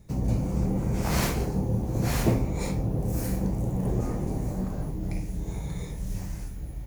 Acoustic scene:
elevator